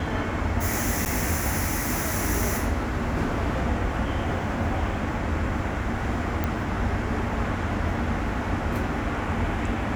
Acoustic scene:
subway station